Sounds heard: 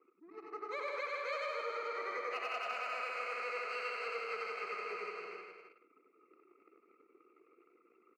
laughter, human voice